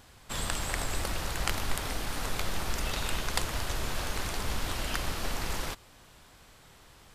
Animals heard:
Black-and-white Warbler